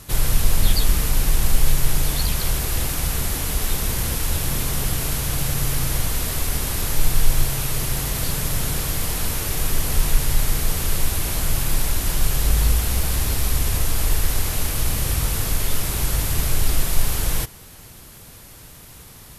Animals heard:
Eurasian Skylark